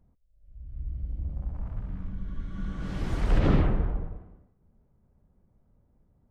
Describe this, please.
Woosh, dark, deep, long.
long, deep